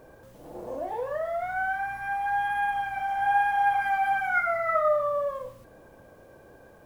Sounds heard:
dog, domestic animals and pets, animal